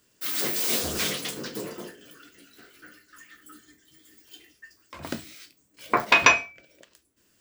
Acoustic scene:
kitchen